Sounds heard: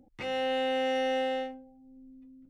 bowed string instrument, musical instrument, music